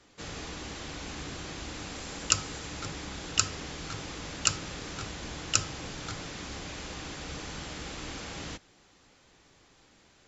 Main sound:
valve